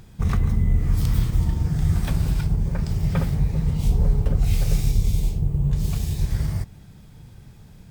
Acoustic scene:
car